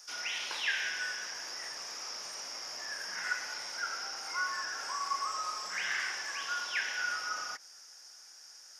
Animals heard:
Gray Antbird, Screaming Piha, White-throated Toucan, unidentified bird